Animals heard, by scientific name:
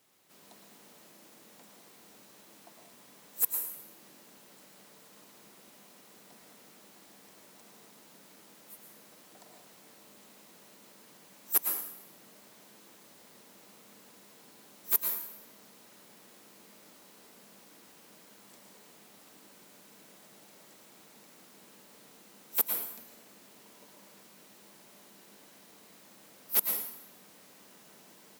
Poecilimon affinis